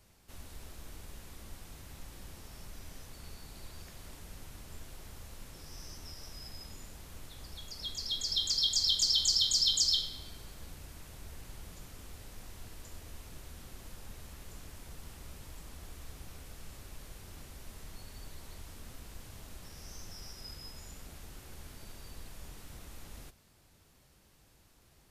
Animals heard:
Black-throated Green Warbler, Ovenbird